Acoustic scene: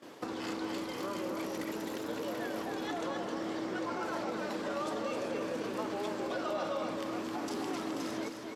park